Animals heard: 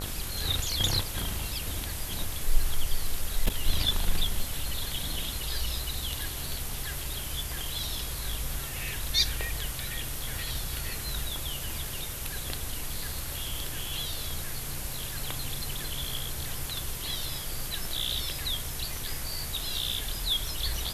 Erckel's Francolin, Eurasian Skylark, Hawaii Amakihi